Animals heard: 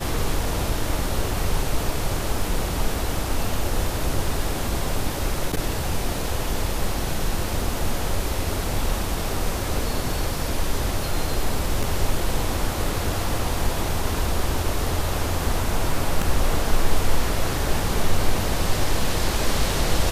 Black-throated Green Warbler